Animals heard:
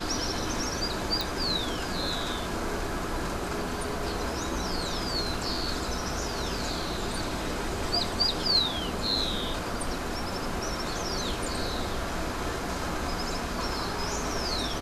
Rufous-collared Sparrow